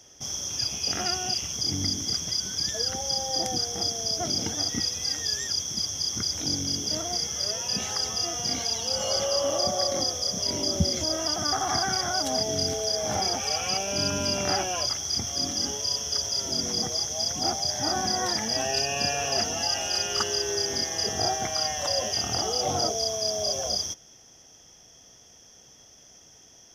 Quite scary if you are in a wild area in the middle of the night, and you don't know WHAT makes these noises. Wild pigs rooting around and squealing, while male Red-deers roar and crickets sing. Mic was a Sennheiser ME62 on a K6 system.
night, wild-boar, rut, field-recording, growl, nature, red-deer, scary, squeal, south-spain, ambiance, scrub, donana